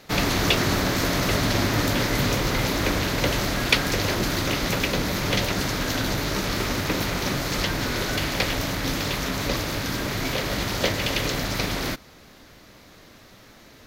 binaural lmnln rain inside
Binaural recording of rain recorded from inside an office-building in the city of Utrecht.
atmosphere, binaural, noise, rain